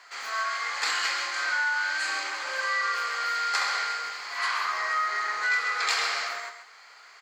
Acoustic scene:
cafe